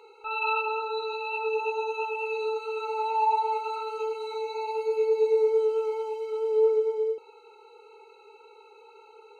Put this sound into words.
A creepy sounding sample